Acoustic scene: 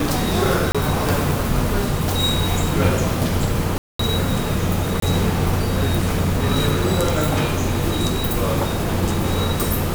subway station